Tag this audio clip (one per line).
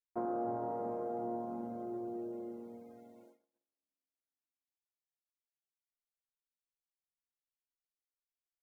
bow
bowed
chord
electric
guitar
huge
orchestral
reverb
soundscape
spacey
string
violin